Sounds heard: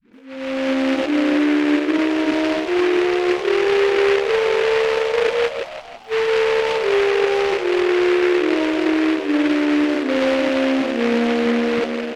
wind instrument and woodwind instrument, musical instrument, music